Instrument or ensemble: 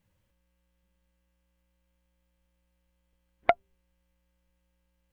electric guitar